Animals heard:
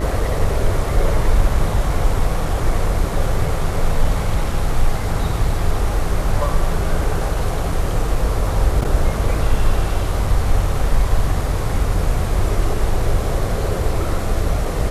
Canada Goose, Red-winged Blackbird